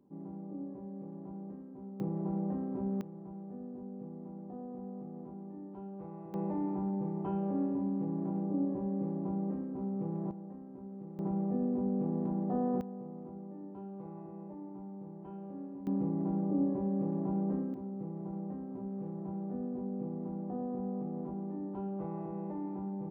Piano loops 031 octave down long loop 120 bpm
120, 120bpm, bpm, free, loop, music, Piano, reverb, samples, simple, simplesamples